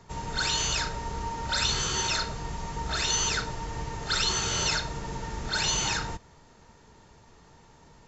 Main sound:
slide rail